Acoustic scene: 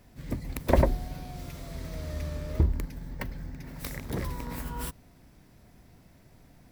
car